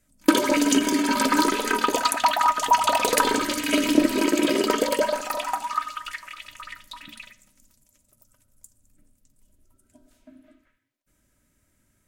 20190102 Pouring Water into Toilet 1
drain, pour, bath, pouring, water, bathroom, sink, liquid, toilet, drip